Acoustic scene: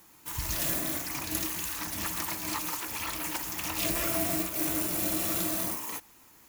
kitchen